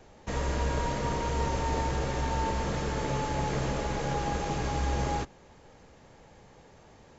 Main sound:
fan